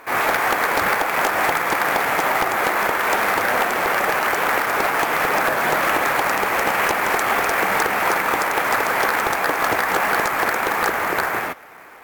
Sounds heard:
applause, human group actions